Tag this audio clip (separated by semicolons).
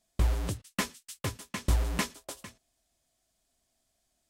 Beat; Idrum; Misc